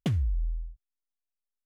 trance kick02
Produced with Jeskola Buzz by mixing kick synthesizer and filtered noise.
bass-drum, bassdrum, drum, kick